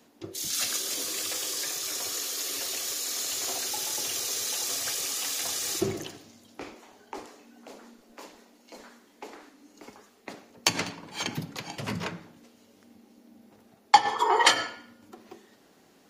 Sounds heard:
cutlery dishes, footsteps, running water